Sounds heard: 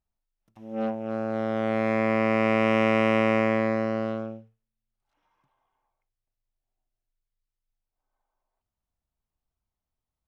wind instrument and woodwind instrument, musical instrument, music